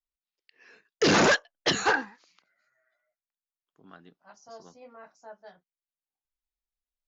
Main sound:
cough